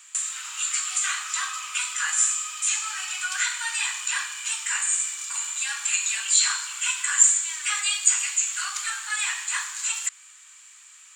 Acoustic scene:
subway station